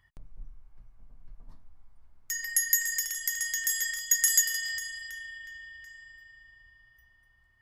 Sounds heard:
bell